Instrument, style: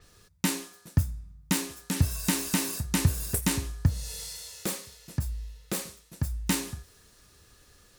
drum kit, funk